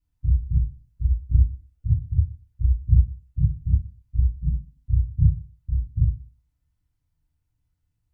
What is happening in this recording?
heart beat
This was produced by tapping on a stethoscope which had an earbud pressed against a Shure SM57 mic. Low pass filter applied, as well as compression and a gate. Chorus added. Used a recording cassette deck as a preamp going into an M-Audio Audiophile USB soundcard.
Note: If you're having problems listening to this clip, the cutoff frequency of your speaker set may be too high(solution: new speakers). The signal strength exists almost entirely in the very low frequencies, so you may need a sub-woofer to hear it. Otherwise, try turning your speaker volume all the way up. Doing so may saturate the signal and at least allow you to hear the harmonics of the signal caused by the distortion. I don't recommend it, but you'll at least maybe be able to hear something.
heartbeat, heart, beat, low-frequency